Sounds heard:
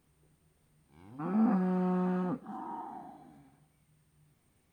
livestock and farm animals and working animals, animal